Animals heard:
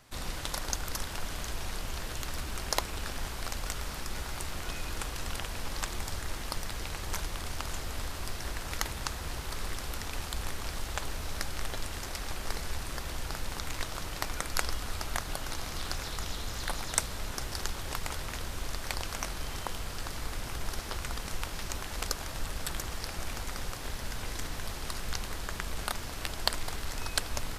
Hermit Thrush, Ovenbird